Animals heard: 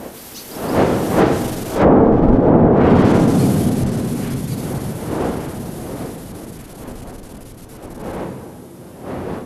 Hawaii Amakihi